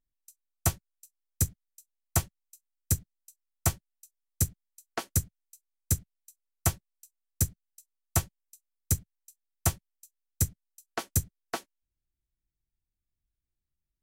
SMG Loop Drum Kit 1 Mixed 80 BPM 0095
drumloop, kick-hat-snare